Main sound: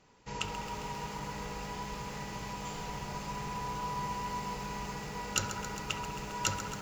valve